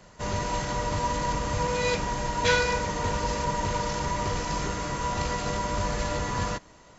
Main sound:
slide rail